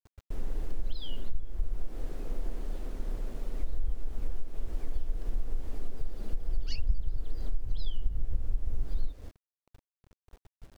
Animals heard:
Hawaii Amakihi